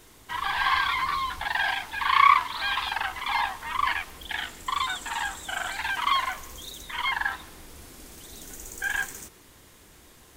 A flock of Gray Cranes (Common Crane) on the fly.
Russia, Taldom, September 2014.
DPA 4060, Telinga Parabolic Reflector, Sony PCM D100 + Sound Devices Mix-PreD
Gently denoising and compression applied.
Autumn, Birds, Crane, Field, Russia